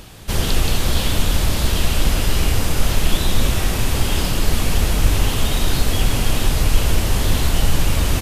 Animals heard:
Red-eyed Vireo